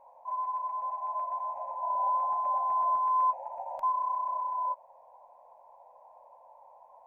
A Phase shift Keying (PSK) signal in Short Wave as heard in a Kenwood TS-950sdx receiver - USB mode / 500 Hz. BW.
Communications, PSK, Radio, Short-wave, Signal